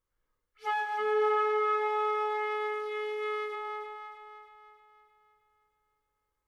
Flute - Gsharp4 - bad-attack
Part of the Good-sounds dataset of monophonic instrumental sounds.
instrument::flute
note::Gsharp
octave::4
midi note::56
good-sounds-id::3067
Intentionally played as an example of bad-attack
flute, good-sounds, Gsharp4, multisample, neumann-U87, single-note